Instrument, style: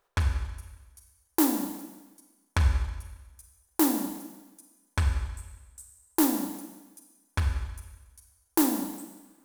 drum kit, rock